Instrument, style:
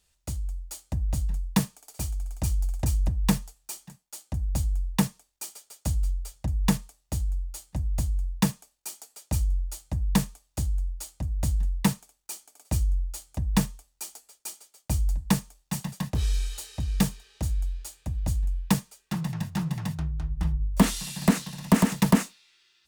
drum kit, hiphop